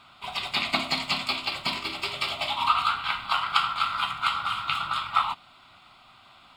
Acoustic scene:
restroom